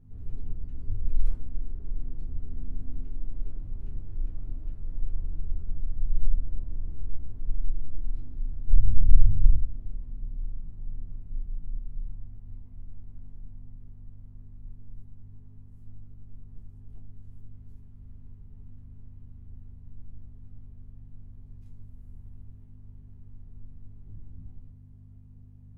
Inside driving car in rain city stop n go
Field recording from inside the car of me driving in the city on different types of road (cobblestone, asphalt), You can hear the blinker/indicator often, I had to stop and accelerate a few times.
car, city, driving, field, inside, noise, raining, street, traffic, windshield, wiper